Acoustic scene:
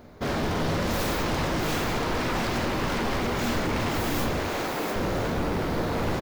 residential area